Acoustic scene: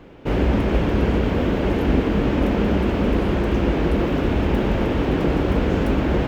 subway